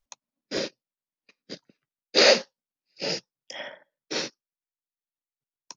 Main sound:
sniff